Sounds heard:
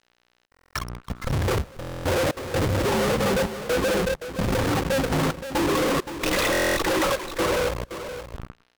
gurgling, water